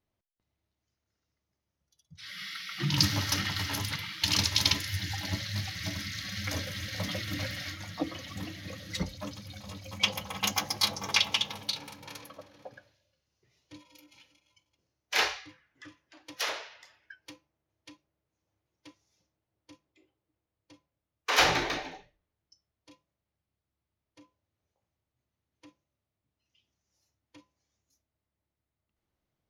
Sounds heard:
door open close, running water